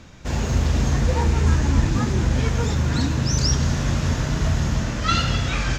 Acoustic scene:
residential area